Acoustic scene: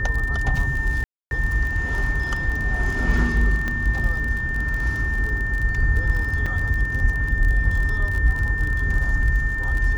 car